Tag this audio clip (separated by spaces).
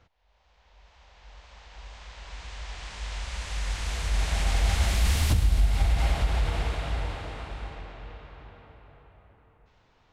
action awesome budget cinema cinematic deep design dope epic film free hit horror impact low low-budget mind-blowing movie orchestral raiser scary sound sub suspense swoosh thrilling trailer whoosh